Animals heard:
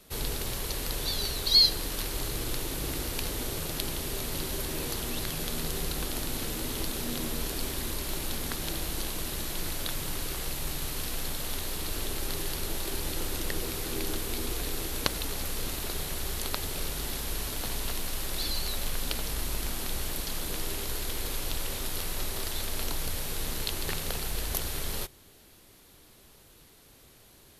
Hawaii Amakihi, Hawaiian Hawk